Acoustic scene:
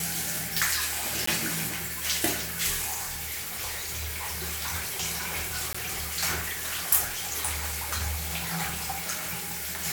restroom